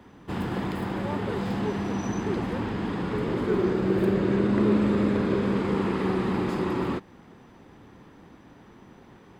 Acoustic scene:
street